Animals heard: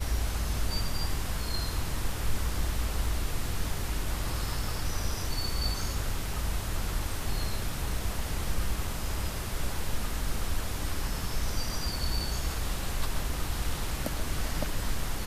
Black-throated Green Warbler, Hermit Thrush